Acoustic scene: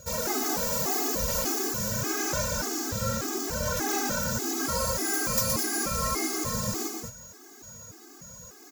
subway